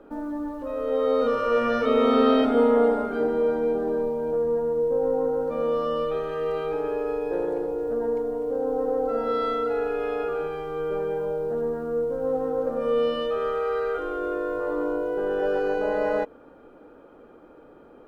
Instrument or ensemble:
wind octet